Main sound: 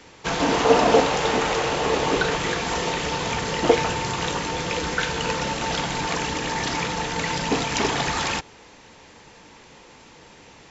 pump